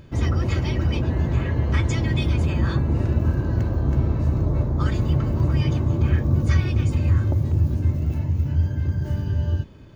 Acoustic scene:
car